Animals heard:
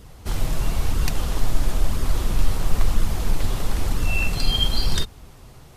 Hermit Thrush